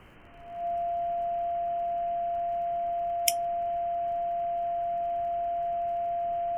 Screwgate Caribiner
A dual mono recording of a screwgate carabiner being unlocked, snapped and re-locked . Rode NTG-2 > FEL battery pre-amp > Zoom H2 line in.